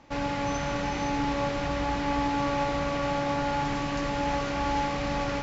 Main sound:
fan